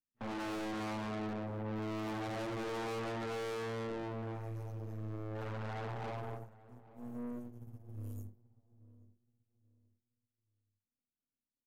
timp superball mallet 2
timpano (kettle drum) played with a superball mallet. starts with a low note, then rises about a semitone, then back down and bends some. sounds sort of like a giant horn in a big hall. (this is an acoustic recording, no effects have been added! the apparent reverb is from the drum itself, not the room)